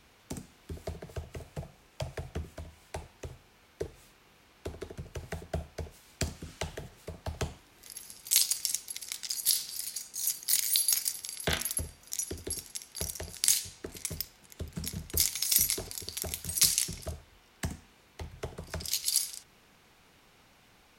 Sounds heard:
keyboard typing, keychain